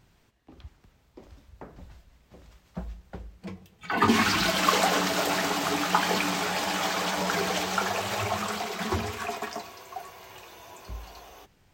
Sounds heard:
footsteps, toilet flushing